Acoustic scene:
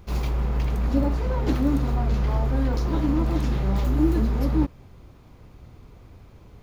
crowded indoor